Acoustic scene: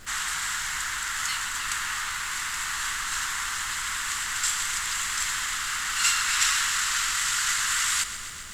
street